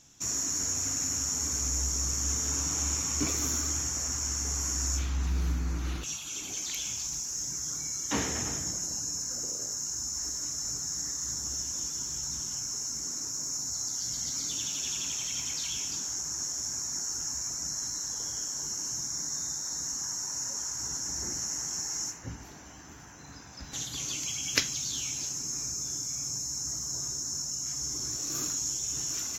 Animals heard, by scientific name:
Tibicina haematodes